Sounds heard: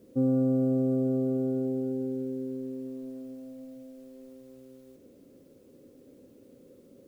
keyboard (musical), musical instrument, music